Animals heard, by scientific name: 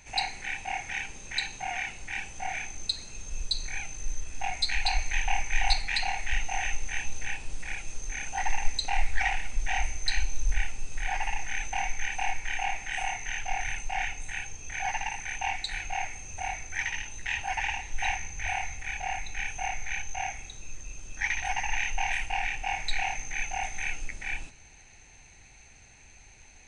Boana raniceps, Dendropsophus nanus, Pithecopus azureus